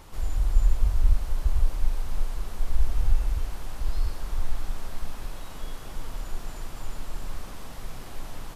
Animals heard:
Golden-crowned Kinglet, Hermit Thrush